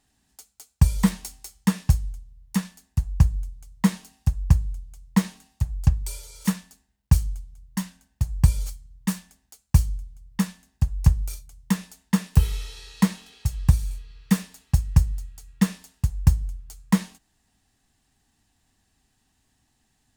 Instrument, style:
drum kit, rock